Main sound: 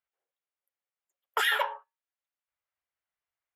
cough